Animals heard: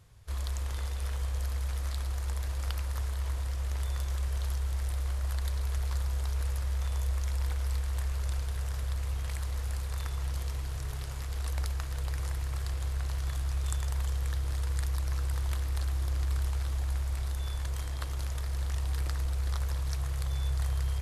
Black-capped Chickadee